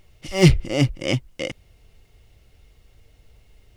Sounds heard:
laughter, human voice